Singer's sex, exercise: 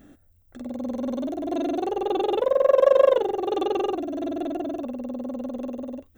female, arpeggios